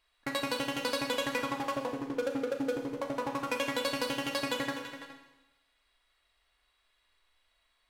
3 ca dnb layers
These are 175 bpm synth layers background music could be brought forward in your mix and used as a synth lead could be used with drum and bass.
atmosphere, drum, house, bass, electro, loop, layers, effect, techno, sound, fx, synth, beat, dance, music, rave, electronic, trance, club